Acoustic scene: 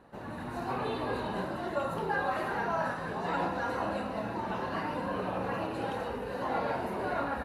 cafe